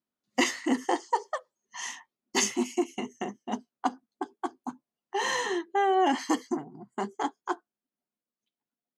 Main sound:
laughter